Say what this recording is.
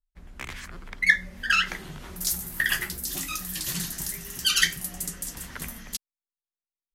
Sound 12 - squeaky shower tab handle
squeaky shower tab handle
tab, shower, water, bathroom